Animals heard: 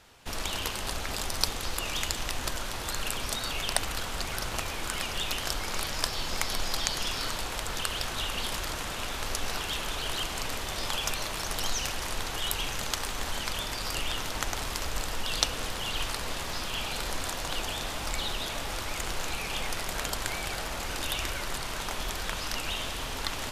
American Crow, Chestnut-sided Warbler, Ovenbird, Red-eyed Vireo